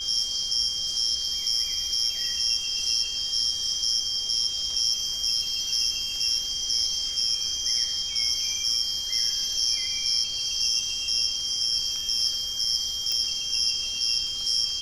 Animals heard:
Black-faced Antthrush, Hauxwell's Thrush, Thrush-like Wren